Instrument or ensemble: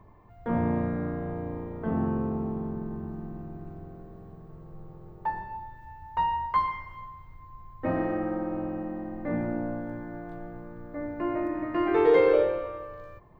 solo piano